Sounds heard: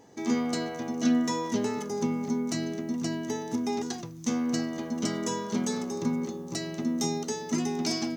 acoustic guitar, guitar, plucked string instrument, musical instrument, music